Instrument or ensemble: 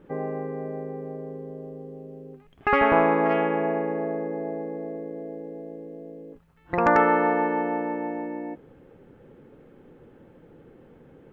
electric guitar